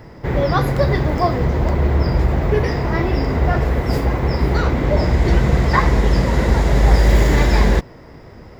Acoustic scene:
residential area